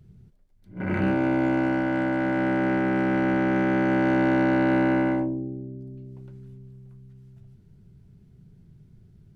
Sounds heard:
bowed string instrument, musical instrument, music